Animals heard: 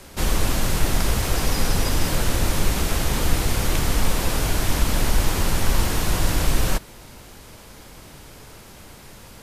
Yellow-rumped Warbler